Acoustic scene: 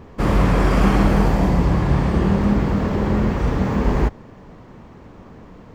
street